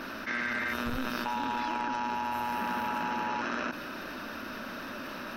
A sound I put together to creep out a coworker using an old phone, an mp3 player and soldering.